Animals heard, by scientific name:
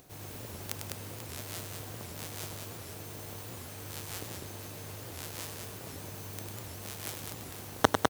Incertana incerta